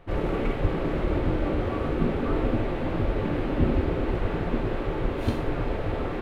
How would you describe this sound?
Sounds of walk beach of Gandía in an afternoon of a day of November with calm weather. You can hear people walking, doing sport, talking... with a ambient sound of sea.